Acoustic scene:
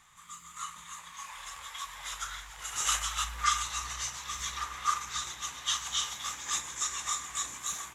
restroom